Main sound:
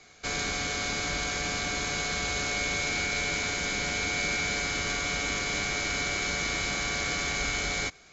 pump